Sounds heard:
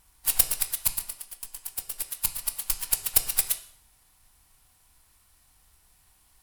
rattle (instrument), percussion, musical instrument, music